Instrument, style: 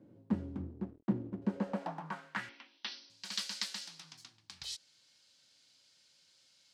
drum kit, rock